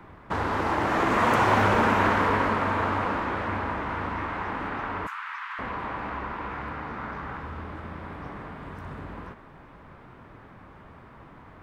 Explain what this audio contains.
Car Bys London Greenwich 02 16Feb2013
This is a raw recording of car bys in London, UK. It'll need an edit and clean up for use.